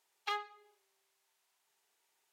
violin spiccato G#3
spiccato, violin